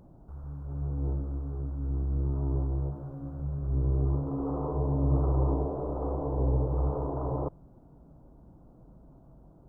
Result of using effects on a gong sample.